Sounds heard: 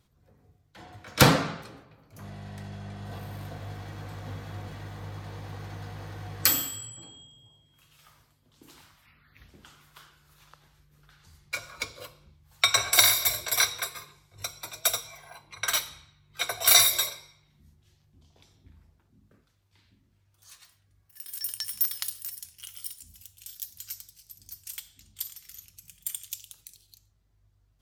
cutlery dishes, footsteps, keychain, microwave